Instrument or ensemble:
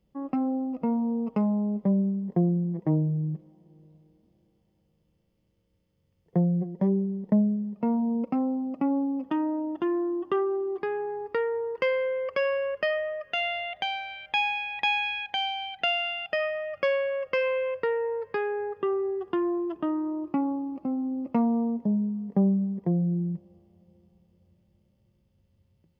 electric guitar